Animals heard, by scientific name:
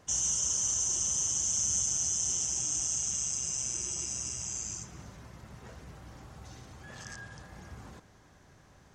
Cicada barbara